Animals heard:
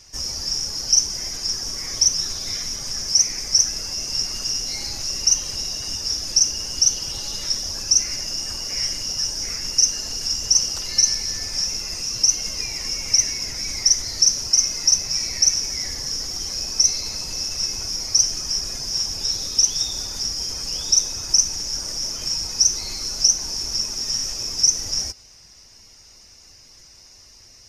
Black-faced Antthrush, Dusky-capped Greenlet, Gray Antbird, Screaming Piha, Thrush-like Wren, Yellow-margined Flycatcher, unidentified bird